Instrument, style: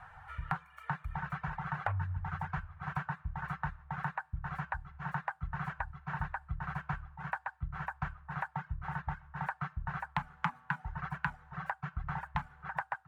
drum kit, latin